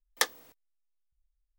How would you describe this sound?
Light switch click